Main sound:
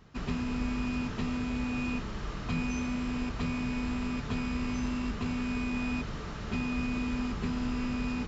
slide rail